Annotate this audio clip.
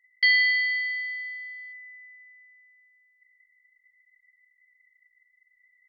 Ping!
If you enjoyed the sound, please STAR, COMMENT, SPREAD THE WORD!🗣 It really helps!
no strings attached, credit is NOT necessary 💙
Alarm, Alert, Bell, Bing, Cartoon, Door, Film, Game, Mobile, Notification, Phone, Ping, Shop, Store, Visit